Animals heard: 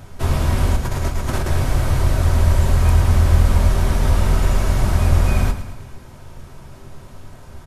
Tufted Titmouse